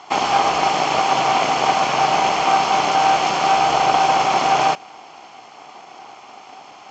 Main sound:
fan